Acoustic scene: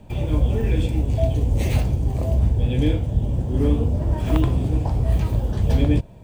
crowded indoor